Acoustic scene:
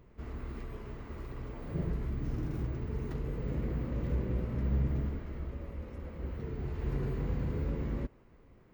bus